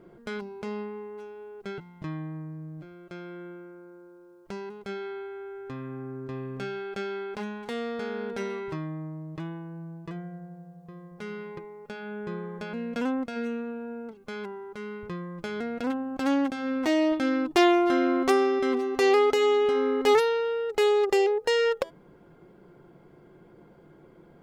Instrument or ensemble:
acoustic guitar